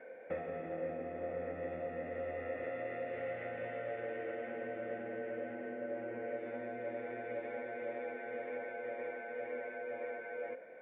dark athmosphere fbone
Another dark soundscape.